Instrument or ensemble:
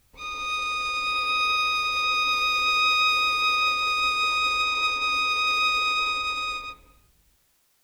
violin